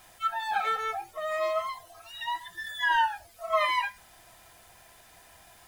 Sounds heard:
bowed string instrument, musical instrument, music